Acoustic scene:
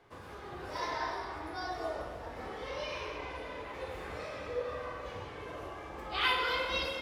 crowded indoor